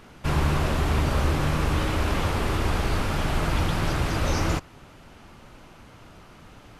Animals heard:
Rufous-capped Warbler